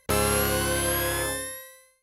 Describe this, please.
OB-8 synthesizer chord with pitch bend.